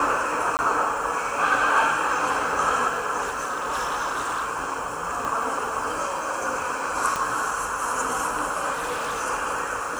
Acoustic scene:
subway station